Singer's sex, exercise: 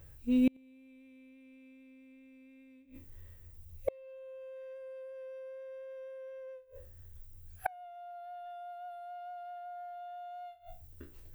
female, long tones